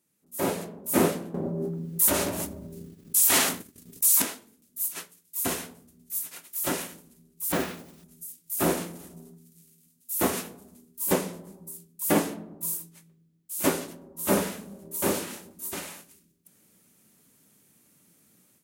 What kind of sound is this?
spray fire bursts 1
Field-recording of fire using spray-can with natural catacomb reverb. If you use it - send me a link :)